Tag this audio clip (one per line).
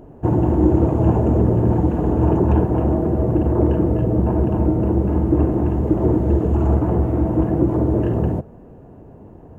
bridge
contact
contact-mic
contact-microphone
DYN-E-SET
field-recording
Golden-Gate-Bridge
microphone
Schertler
Sony-PCM-D50
wikiGong